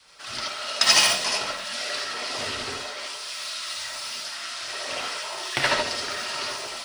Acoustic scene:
kitchen